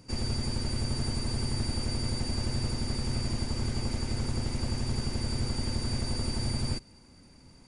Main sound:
washing machine